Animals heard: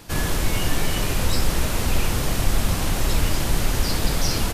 Hermit Thrush